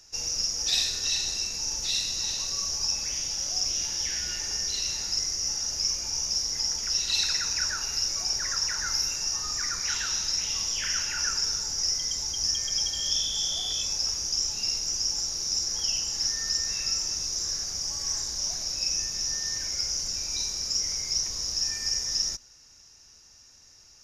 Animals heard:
Gray Antbird, Hauxwell's Thrush, Plumbeous Pigeon, Purple-throated Fruitcrow, Ringed Antpipit, Screaming Piha, Thrush-like Wren